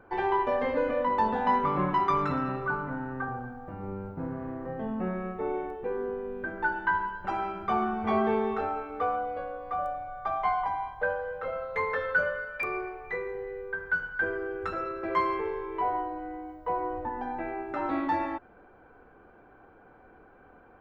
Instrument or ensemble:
solo piano